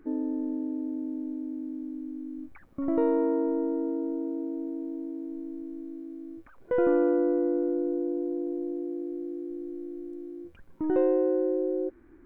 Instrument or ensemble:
electric guitar